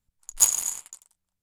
marbles - 15cm ceramic bowl - shaking bowl ~10% full - ~13mm marbles 03
Shaking a 15cm diameter ceramic bowl about 10% full of approximately 13mm diameter glass marbles.